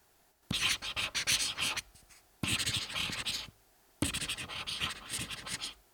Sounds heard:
writing, domestic sounds and home sounds